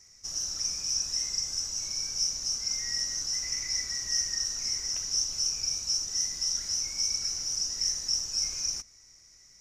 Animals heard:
Black-faced Antthrush, Hauxwell's Thrush, Russet-backed Oropendola